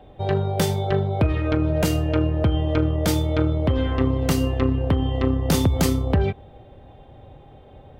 80s retrowave loop made in FL Studio.
80s, adventure, background, bass, beat, bell, cinematic, drama, dramatic, drum, drums, film, game, hope, intro, loop, movie, music, retro, retrowave, series, snare, soundtrack, synth, television, theme, video